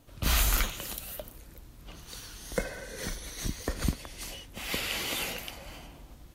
Bull Dog Licking Himself 2
My old english bull dog licking himself, recorded up close. Very good for gross monster sounds.
big, breathe, breathing, bull, close, creature, deep, dog, gross, horror, licking, monster, pet, up